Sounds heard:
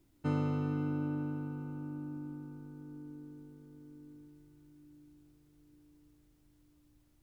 acoustic guitar, strum, guitar, plucked string instrument, musical instrument, music